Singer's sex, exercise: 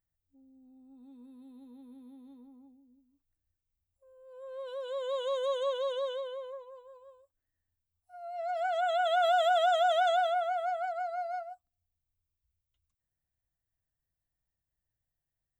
female, long tones